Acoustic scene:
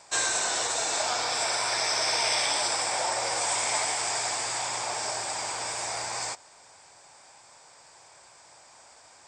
street